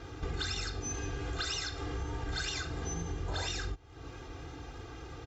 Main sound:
slide rail